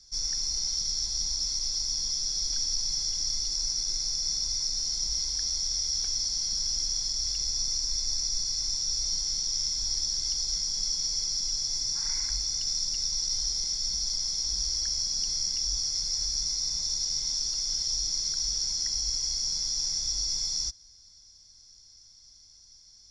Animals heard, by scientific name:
Boana albopunctata